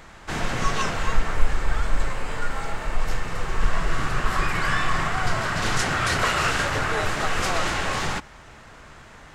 carousel, train, carriages, amusement park, holiday wine, walk, market, mall, Poland
Poland, amusement, carousel, carriages, holiday, mall, market, park, train, walk, wine